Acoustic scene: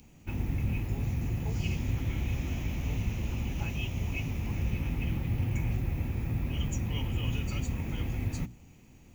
car